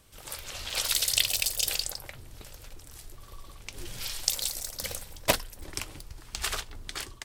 Washing Cloths by hands-1
I washing cloths by my hands.
The recording setup:
AKG C 1000S Microphone → SoundDevices MixPre-D as Audio Interface → Ardour Digial Audio Workstartion to record, edit and export
foley, cloths, water, motion-picture